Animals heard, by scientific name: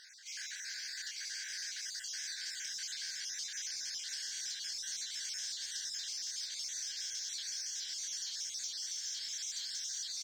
Neotibicen winnemanna